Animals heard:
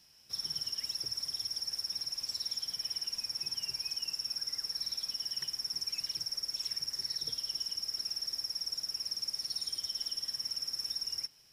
Red-backed Scrub-Robin